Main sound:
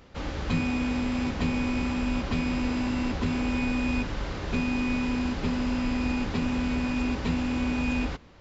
slide rail